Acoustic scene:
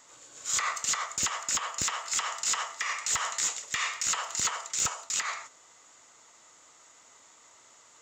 kitchen